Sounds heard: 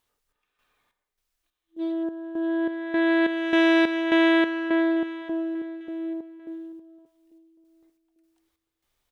wind instrument and woodwind instrument, musical instrument, music